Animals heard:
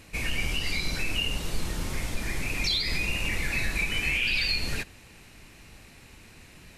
Red-billed Leiothrix